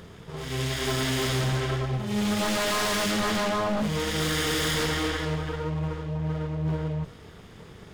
Bass-Middle
Re-sampled bassline with a LFO and reverb.
bassline, high, sample, pitch, reverb, LFO